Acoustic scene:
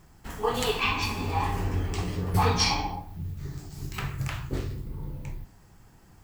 elevator